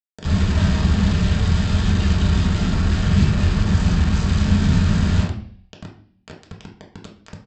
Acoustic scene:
bus